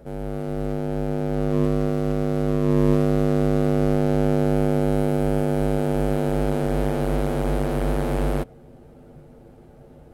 Desktop PC I
electronic, experimental, sound-enigma, sound-trip